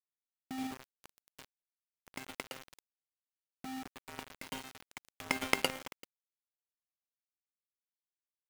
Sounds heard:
phone ringing